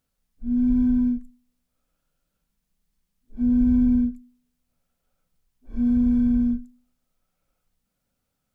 Blowing on the mouth of a Mich Ultra organic beer bottle. The last several unfortunately include my breathing into the mic.
beer, blow, glass